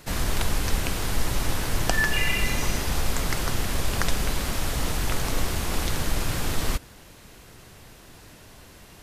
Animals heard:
Wood Thrush